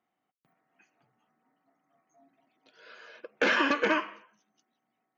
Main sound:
cough